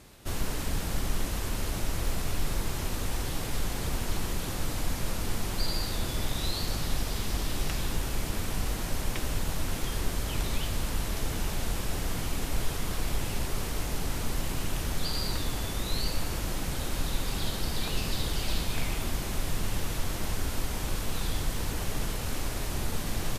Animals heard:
Eastern Wood pewee, Ovenbird, Red-eyed Vireo, Scarlet Tanager